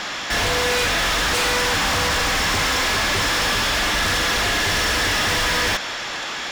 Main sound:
slide rail